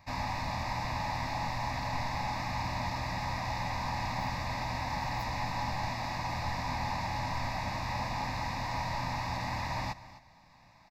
A projection booth roomtone recorded with a Tascam DR-40